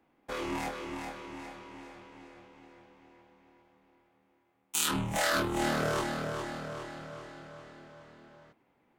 synth monstar 04
heavily efffected synth.
dark, electro, massive, neurofunk, psybreaks, synth, synthesis, techfunk, trance, wobble